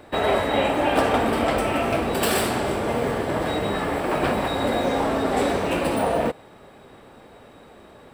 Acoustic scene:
subway station